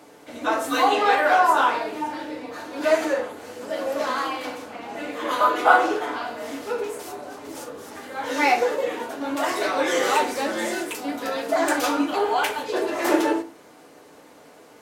crowd int high school hallway light active